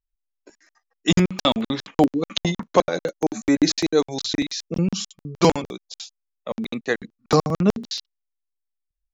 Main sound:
sniff